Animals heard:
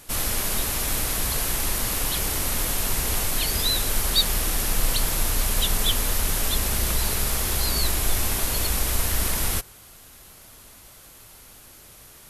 Hawaii Amakihi